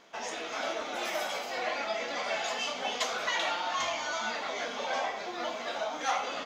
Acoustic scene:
restaurant